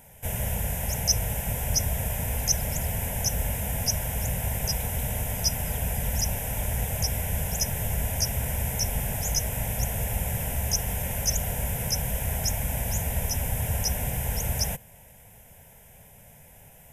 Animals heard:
White-crowned Sparrow, unidentified bird